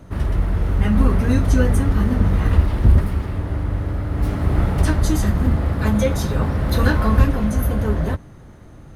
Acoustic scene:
bus